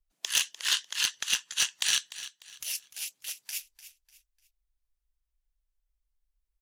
Pony-Hufe auskratzen 01
The cleaning of hooves of ponies / horses. Scratching and brushing imitated with the right tool but using a stone in default of having a real hoof. My daughter assisted.